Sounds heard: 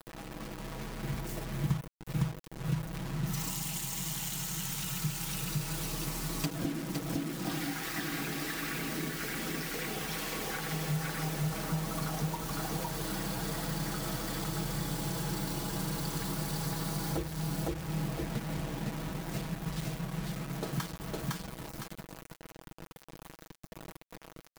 door open close, footsteps, running water, toilet flushing